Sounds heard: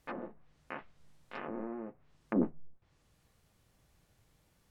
fart